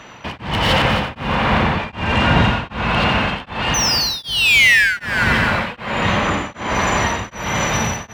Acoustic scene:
residential area